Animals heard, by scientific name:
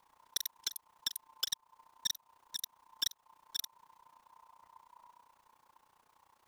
Gryllus bimaculatus